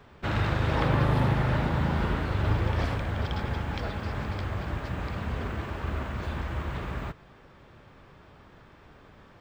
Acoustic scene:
residential area